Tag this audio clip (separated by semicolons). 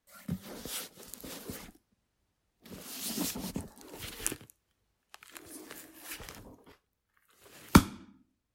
Book; book-grab; close-book; grabbing-book